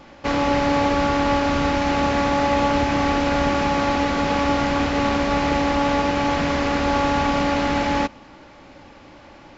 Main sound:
fan